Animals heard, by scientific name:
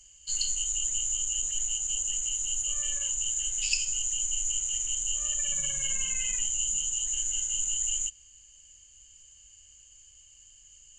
Dendropsophus minutus, Dendropsophus nanus, Physalaemus albonotatus